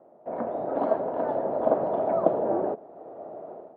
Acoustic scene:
park